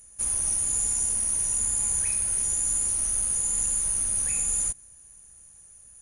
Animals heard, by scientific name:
Leptodactylus podicipinus